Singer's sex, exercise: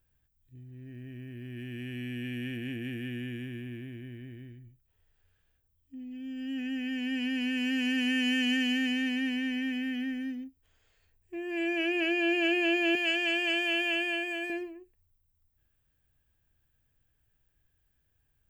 male, long tones